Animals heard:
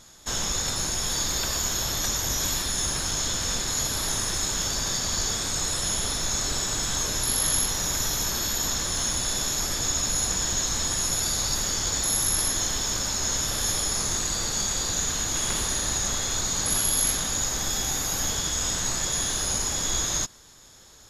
unidentified bird